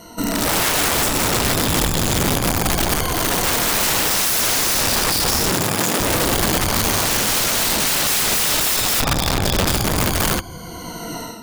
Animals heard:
Black-capped Chickadee, Black-throated Green Warbler, Northern Parula, Ovenbird